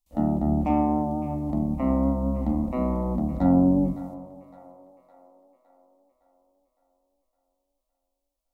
These loops are not trimmed they are all clean guitar loops with an octive fx added at 130BPM 440 A With low E Dropped to D